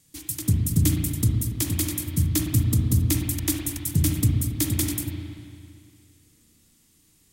Drum 'n Bass Loop 160BPM
A nice simple DnB loop I made in FL Studio 12
You Don't have to, but its the most you could do :)
160-BPM, beat, breakbeat, drum, drum-and-bass, drum-loop, drums, loop